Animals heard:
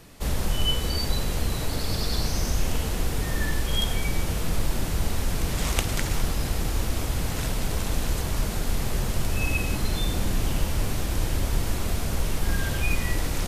Black-throated Blue Warbler, Hermit Thrush